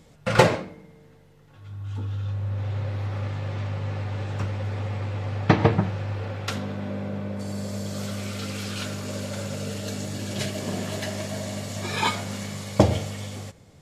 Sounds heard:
cutlery dishes, microwave, running water